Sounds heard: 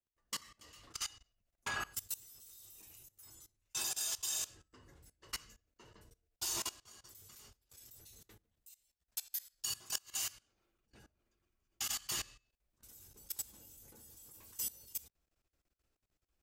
cutlery dishes